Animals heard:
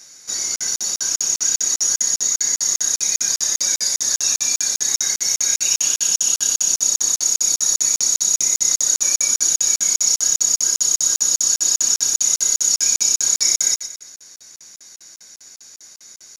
Amazonian Trogon, Buff-breasted Wren, Goeldi's Antbird, Gray-fronted Dove, Hauxwell's Thrush, Horned Screamer, Screaming Piha, Striped Woodcreeper, unidentified bird